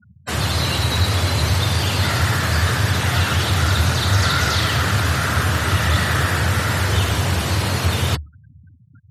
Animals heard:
American Crow, Ovenbird, Red-eyed Vireo, Winter Wren